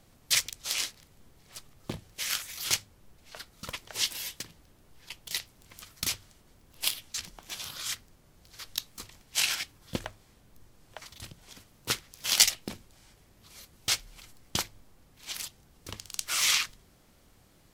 paving 04b sandals shuffle tap
Shuffling on pavement tiles: sandals. Recorded with a ZOOM H2 in a basement of a house: a wooden container filled with earth onto which three larger paving slabs were placed. Normalized with Audacity.
step, footstep, steps, footsteps